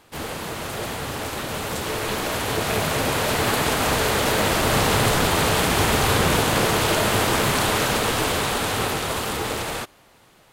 Heavy rain and rolling thunder. Recorded with Zoom H4
h4, lightning, rain, rainstorm, storm, thunder, weather